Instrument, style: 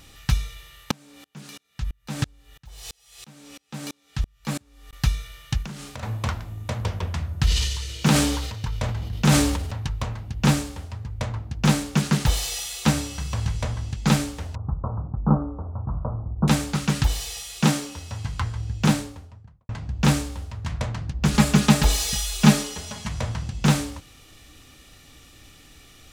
drum kit, rock